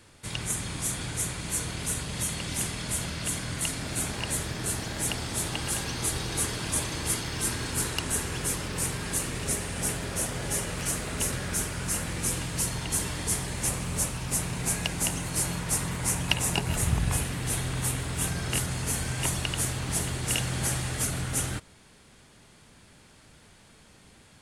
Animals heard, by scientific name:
Yoyetta repetens